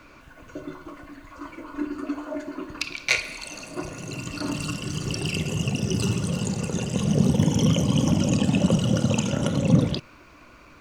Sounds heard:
sink (filling or washing), domestic sounds and home sounds